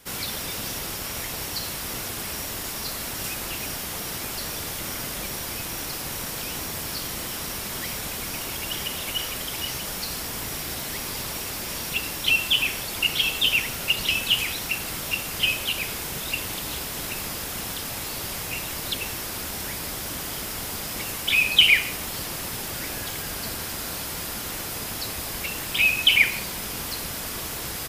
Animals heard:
Common Bulbul